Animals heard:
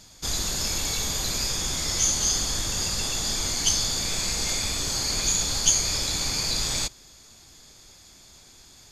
Hauxwell's Thrush, unidentified bird